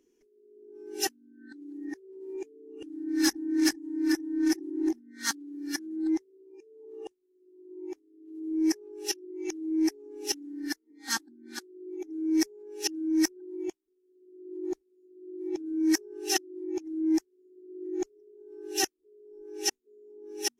Made by playing a funky little coconut instrument I purchased off a beach vendor in the Philippines and then reversing in Audacity.